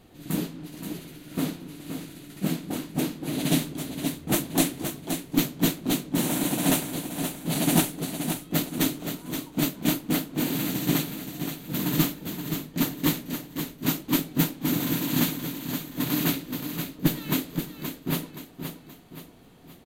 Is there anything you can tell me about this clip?
April 24 8pm Bergen, Norway. Boy's Marching Band through the city centre by the water. Sun has still not set. Fine mist of rain falling around us.